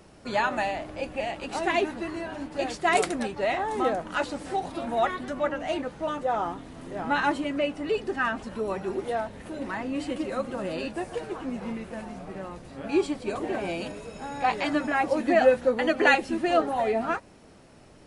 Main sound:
speech